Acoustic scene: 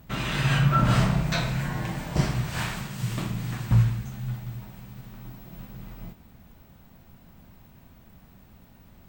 elevator